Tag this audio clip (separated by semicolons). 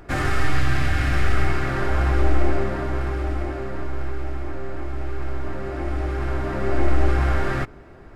background; granular; processed